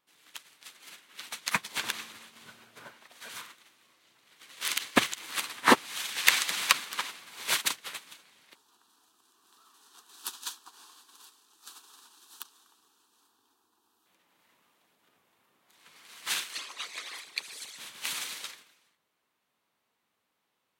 Pine tree branches movment 1
Good use for Christmas tree movement ot dragging out of Xmas lot
field-recording, leaves, wood-branch, foley, tree, Ext